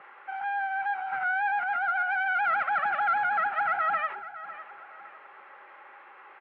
Playing the alto sax with vibrato with no mouthpiece, like a brass instrument.